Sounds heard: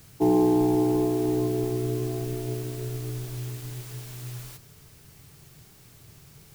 keyboard (musical), musical instrument, music